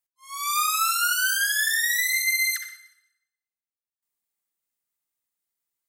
Synth Gliss, B
A very quick and dirty octave glissando made using a synthesizer as requested. This version has a chorus effect added to it.
An example of how you might credit is by putting this in the description/credits:
Originally created on 7th December 2016 using the "Massive" synthesizer and Cubase.
alarm, chorus, glissando, synth, synthesiser, synthesizer